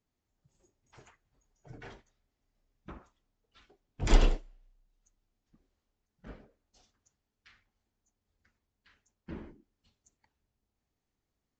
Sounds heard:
door open close, footsteps